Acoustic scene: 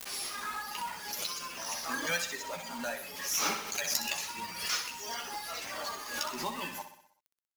restaurant